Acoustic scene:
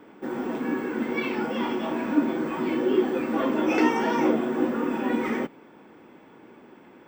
park